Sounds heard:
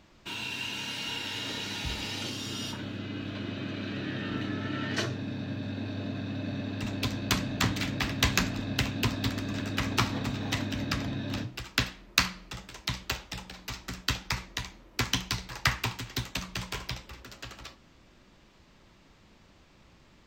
coffee machine, keyboard typing